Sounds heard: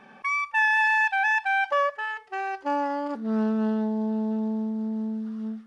wind instrument and woodwind instrument, musical instrument, music